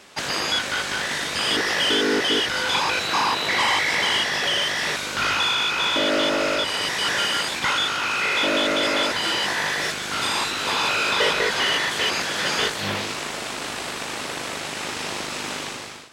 Slow several Morse stations in the short-wave.
electronic, morse, noise, radio, shortwave, static